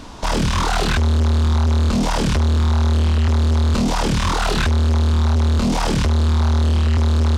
becop bass 1
Part of my becope track, small parts, unused parts, edited and unedited parts.
A bassline made in fl studio and serum.
A long grinding and low talking bassline
loop, fl-Studio, Djzin, low, bass, techno, dubstep, wobble, Xin, grind, electronic